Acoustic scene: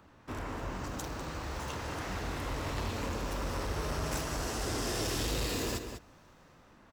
street